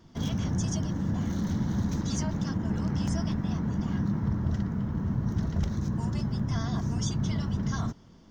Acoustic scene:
car